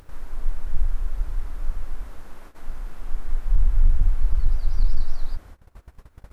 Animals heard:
Yellow-rumped Warbler